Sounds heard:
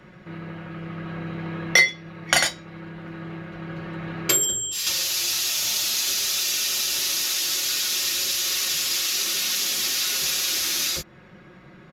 cutlery dishes, microwave, running water